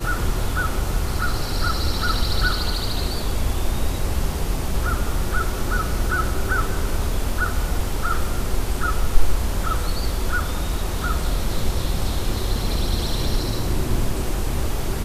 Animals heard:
American Crow, Eastern Wood pewee, Ovenbird, Pine Warbler